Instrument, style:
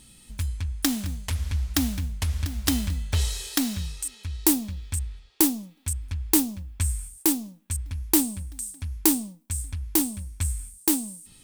drum kit, pop